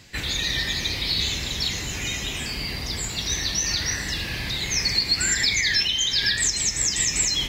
20200603-041812-Bird Song Garden - Early Morning In Suburbs
Birdsong recorded very early in the morning, in the suburbs of a Danish town. Recording made in the month of May.
Scandinavia, ambience, suburbs, animals, ambient, Denmark, field-recording, outdoor, bird, birds, spring, early, morning, nature, birdsong